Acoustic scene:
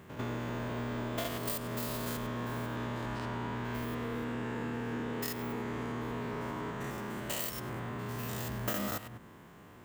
kitchen